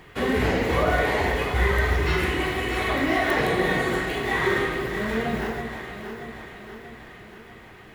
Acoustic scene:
crowded indoor